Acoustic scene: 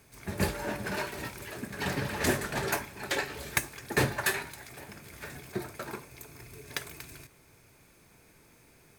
kitchen